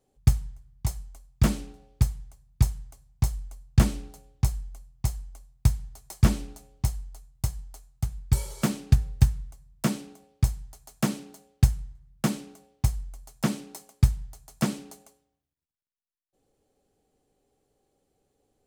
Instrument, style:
drum kit, rock